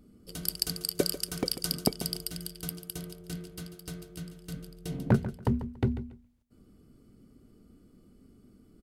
Soundscape ESDP group
This composition is made with sounds recorded by other participating schools.